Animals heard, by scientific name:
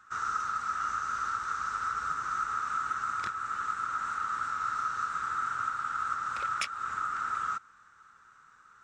Magicicada septendecula